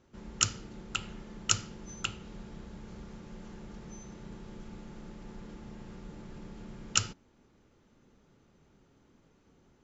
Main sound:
valve